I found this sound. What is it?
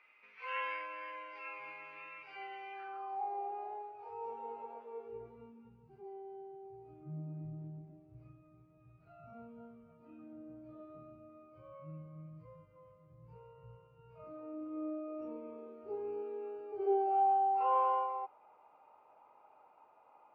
Music Box2(1)
A collection of creepy music box clips I created, using an old Fisher Price Record Player Music Box, an old smartphone, Windows Movie Maker and Mixcraft 5.
Antique, Chimes, metallic, Music-Box